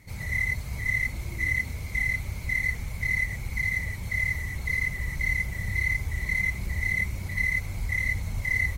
City-night-crickets
Recorded in the fields of Georgia, on an iPad using an Audio Technica boom mic.